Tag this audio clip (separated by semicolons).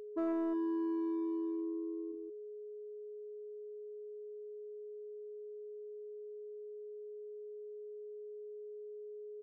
acoustic; guitar; nylon-guitar; single-notes